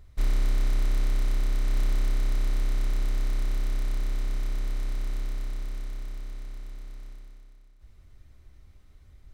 13 C1 Sine, hand made
Some C1 32.7032Hz sine drawed in audacity with mouse hand free, with no correction of the irregularities. Looping, an envelope drawed manually as well, like for the original graphical "Pixel Art Obscur" principles, (except some slight eq filtering).